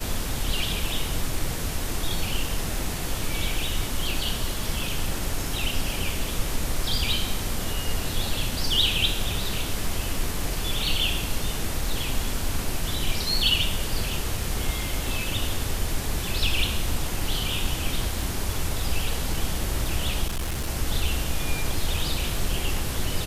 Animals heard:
Red-eyed Vireo